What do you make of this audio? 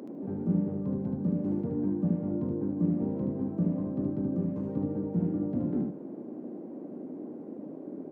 Small self composed music loop filtered to sound like it's heard from outside/next door.
Including my name (prefered spelling: "TitanKämpfer", if the work's font allows it) somewhere in the credits is enough. Linking to this profile or the sound source itself is fully optional, but nice to see.